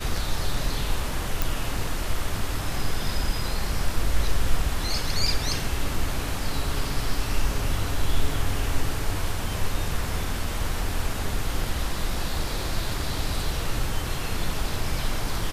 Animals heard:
Black-throated Blue Warbler, Black-throated Green Warbler, Ovenbird, Unknown